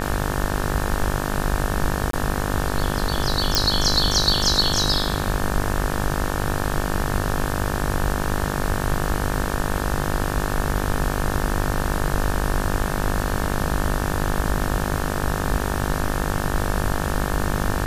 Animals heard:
Black-throated Green Warbler, Ovenbird